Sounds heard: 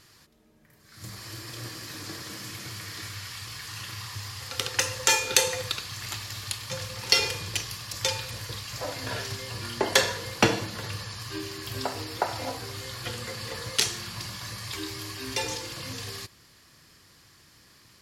cutlery dishes, phone ringing, running water